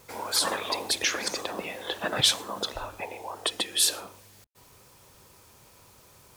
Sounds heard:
whispering, human voice